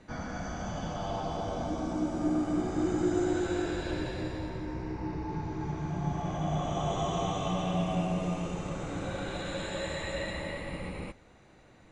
Wicked Stereo Stretch
Alien, Ambient, Audio, Background, cinematic, click, Dub, Dubstep, Effect, Electronic, Funny, game, Machine, movie, Noise, pop, project, Sci-Fi, Sound, Spooky, Strange, stretch, Synth, track, video, Weird, Whirl, whoosh